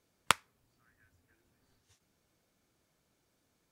A Sony Ericsson W300i flip phone being closed. (Can be used for 'open' sound as well.
Recorded with Apex410 Wide Diaphragm Condenser Mic through MBox2.
cell, cellphone, close, flip, phone